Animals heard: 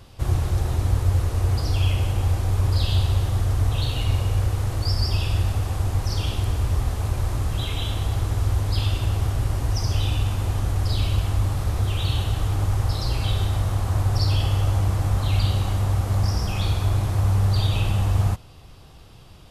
Red-eyed Vireo